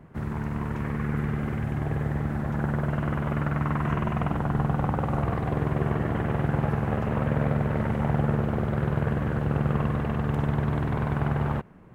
Vehicle Helicopter Flyby Close Stereo
Helicopter Flyby - Close (~1km to close to my house).
Gear: Rode NT4.
helicopter, close, rotor, fly, flight, military, flying, nt4, rode, flyby, ambiance, vehicle, heli